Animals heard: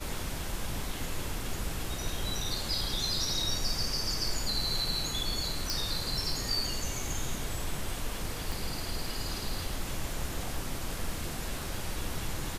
Golden-crowned Kinglet, Pine Warbler, Red-breasted Nuthatch, Winter Wren